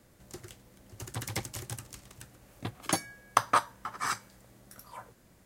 A Day at the Office
Typing, mouse clicks, computer beep, pause to take a bite of food, go back to work. Recorded with a Sony black IC digital voice recorder.